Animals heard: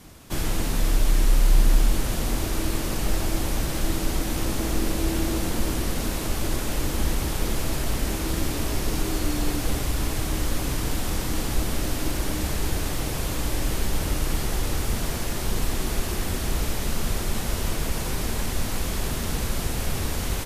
Black-throated Green Warbler